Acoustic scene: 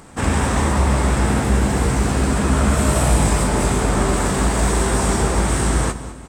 street